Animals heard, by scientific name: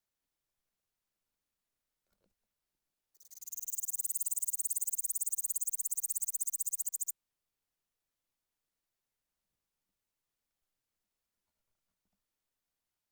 Pholidoptera littoralis